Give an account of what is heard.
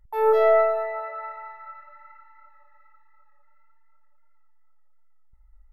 Computer Chimes - Logged In
Please enjoy in your own projects! Made in Reason 8.